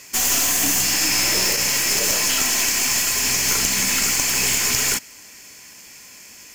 Toilet in the bathroom sequence
An entire bathroom sequence, recorded in the bathroom at my campus. Flushing a toilet.washing my hands (water tap sounds) and then closing a door. I increased the volume on closing a door because the original recording was very soft.
sequence, system-Loo, flush-Bathroom, Flushing